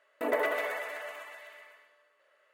this is a new series these are made from sampling my acoustic guitar and processing everything in renoise multiple resampling and layerings
button, click, cute, design, effect, elements, future, futuristic, game, gui, interface, menu, positive, sci-fi, sfx, sound, sound-design, success, ui, up